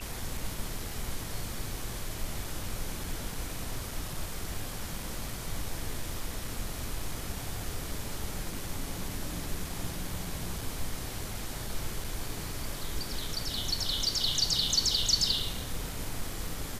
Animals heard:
Ovenbird